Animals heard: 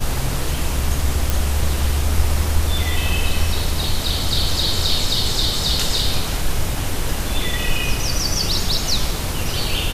Chestnut-sided Warbler, Ovenbird, Red-eyed Vireo, Wood Thrush